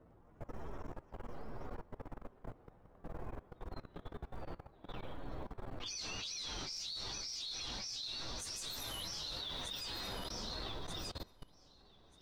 140809 FrybgWb BirdTower Evening F
A summer evening in a vineyard by the German town of Freyburg on Unstrut.
The recording abounds with natural background noises (wind in trees, birds, insects). In the foreground, a little bird is singing, giving it all it has. I am no bird expert, but if somebody knows what species it is, I'd love to know.
At 3:22 into the recording, the tower bells of the keep of Neuenburg Castle, located on the hill opposite, toll 9 o'clock. They do this by tolling a high bell 4 times, once for each quarter of the full hour, followed by a lower bell tolling the hour 9 times.
The recorder is located on the top of the vineyard, facing across the valley between vineyard and castle.
These are the FRONT channels of a 4ch surround recording.
Recording conducted with a Zoom H2, mic's set to 90° dispersion.